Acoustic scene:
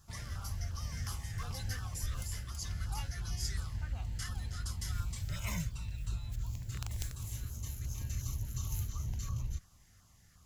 car